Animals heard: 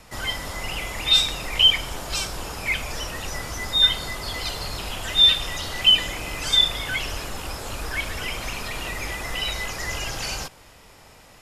Fork-tailed Drongo